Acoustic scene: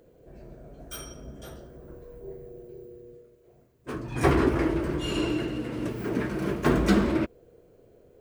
elevator